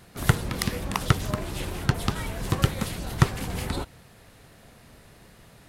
Street basketball in detroit
Street basketball at the Campus Martius in downtown Detroit